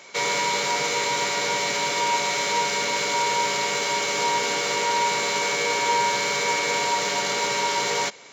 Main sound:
pump